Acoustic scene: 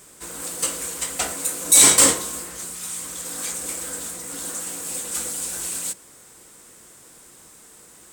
kitchen